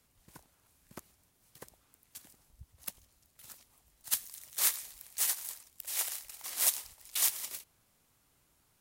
Walking through forest
Sounds of walking in the forest in Poland. Walking on the path, on the leaves (with some sticks breaking) and in some mud.
wood, footsteps, walk, mud